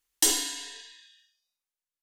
Ottaviano24RideCymbal3005gBell
Ottaviano ride cymbal sampled using stereo PZM overhead mics. The bow and wash samples are meant to be layered to provide different velocity strokes.
cymbal, drums, stereo